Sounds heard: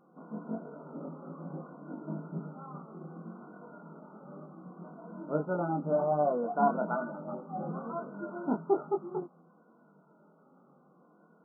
thunder, rain, water, thunderstorm